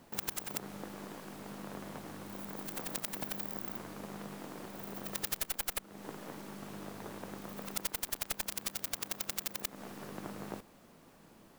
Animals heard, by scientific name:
Parnassiana tymphrestos